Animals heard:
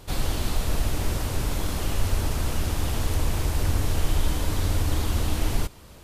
Ovenbird